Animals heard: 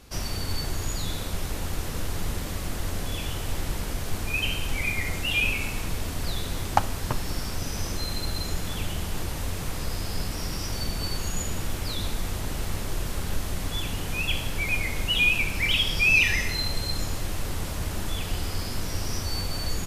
Black-throated Green Warbler, Blue-headed Vireo, Rose-breasted Grosbeak